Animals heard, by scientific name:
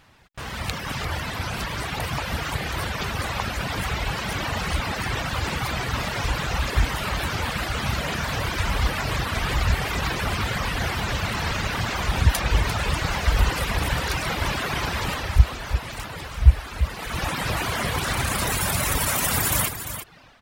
Gomphocerippus rufus